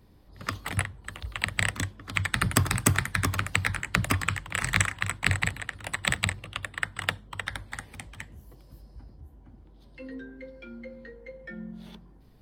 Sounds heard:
keyboard typing, phone ringing